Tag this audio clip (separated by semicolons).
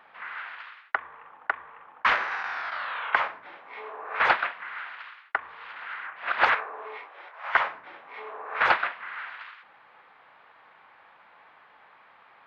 109; beat; bpm; dark; highpass